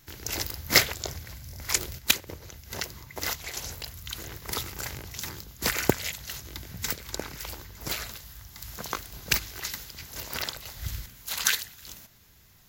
Some footsteps through a very muddy and wet forest floor. Recorded with mobile phone.